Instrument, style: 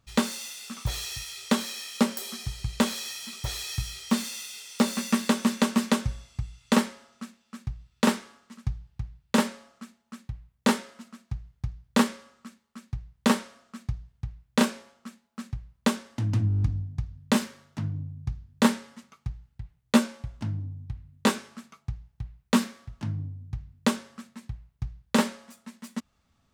drum kit, funk